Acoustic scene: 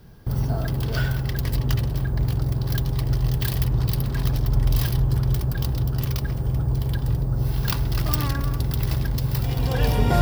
car